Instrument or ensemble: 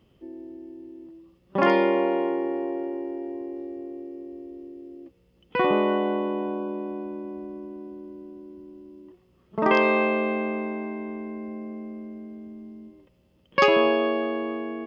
electric guitar